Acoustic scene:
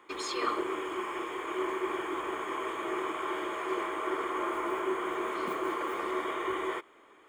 car